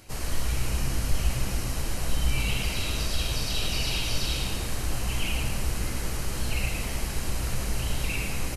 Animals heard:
Ovenbird, Red-eyed Vireo, Wood Thrush